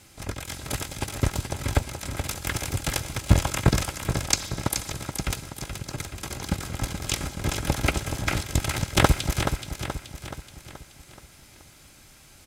A hydrophone recording manipulated by granular synthesis.